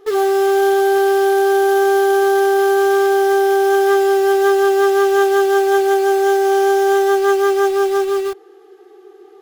Flute Dizi C 067 G5
Flute Dizi C all notes + pitched semitones
C, Dizi